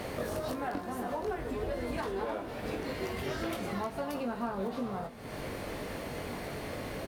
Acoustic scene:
crowded indoor